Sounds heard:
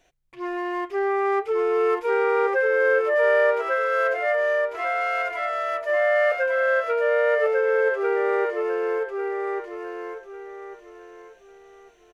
wind instrument and woodwind instrument, musical instrument, music